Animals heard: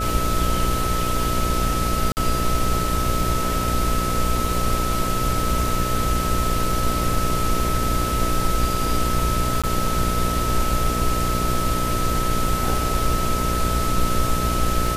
Black-throated Green Warbler, Red-eyed Vireo